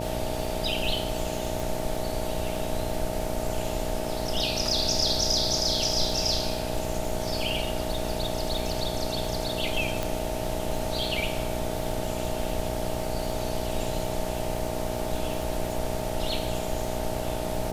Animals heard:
Black-capped Chickadee, Eastern Wood pewee, Ovenbird, Red-eyed Vireo